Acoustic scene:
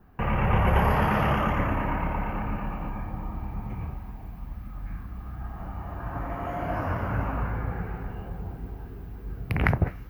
residential area